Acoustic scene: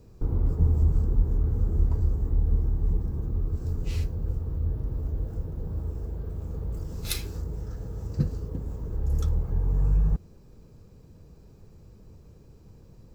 car